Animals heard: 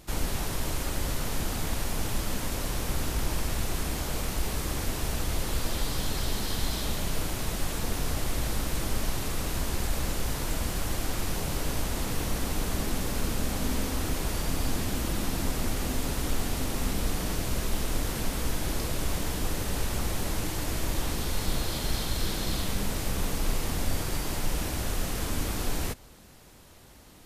Black-throated Green Warbler, Ovenbird